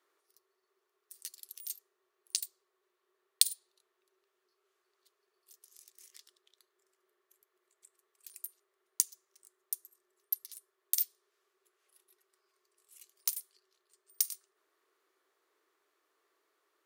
Int-USMetalcoinsmoving
US minted coins are moved between hands and rubbed together for their sibilance.
coins, metal, moving